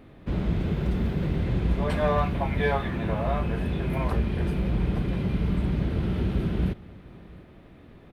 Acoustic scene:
subway